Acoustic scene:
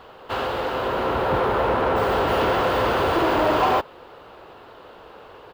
subway station